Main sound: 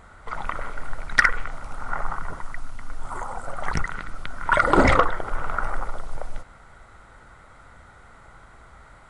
waves